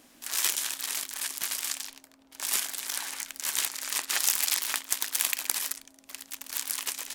Plastic crumple
rubbing plastic wrap
rub, wrap